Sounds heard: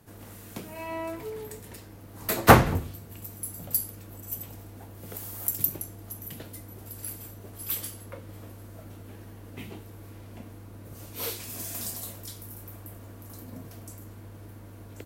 door open close, footsteps, keychain, running water